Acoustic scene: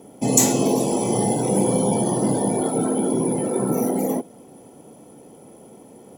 elevator